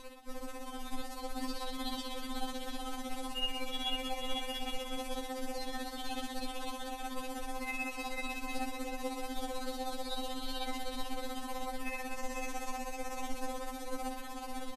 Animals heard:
Veery, Wood Thrush